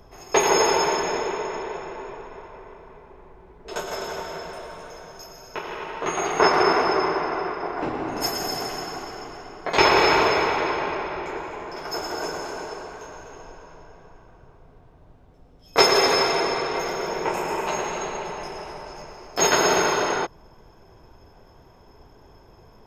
19 Metal falling; screws falling; distant; reverb; dverb
Screws falling with Dverb added for a more dramatic and atmospheric feel